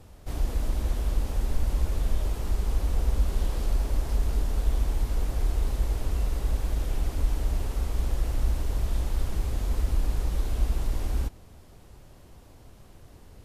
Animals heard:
Hermit Thrush, Red-eyed Vireo